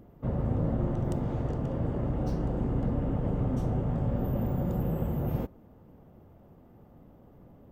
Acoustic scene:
bus